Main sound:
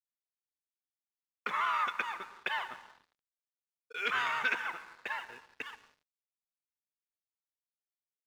cough